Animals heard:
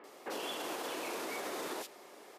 Red-eyed Vireo